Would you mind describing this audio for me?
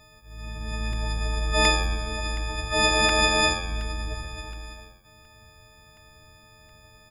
water combined
The sound of a babbling brook/ stream reinterpreted as a sonic splash of water, combined with the mellow ambiance of a lazy river.
babbling, water